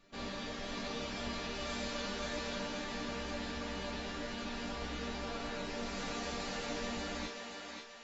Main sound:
fan